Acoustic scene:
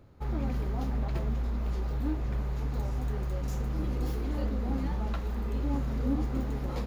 crowded indoor